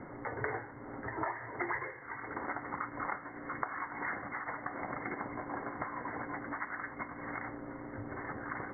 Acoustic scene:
kitchen